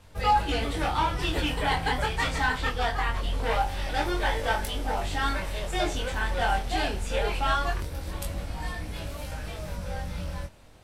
Boattrip on Li-river China
Recorded at a 5 hour during a trip on a boat on the Li-river.
Boat, China, Li-river